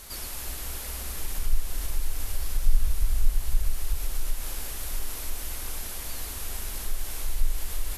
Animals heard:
Warbling White-eye